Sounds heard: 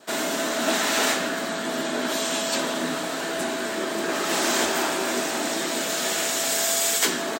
vacuum cleaner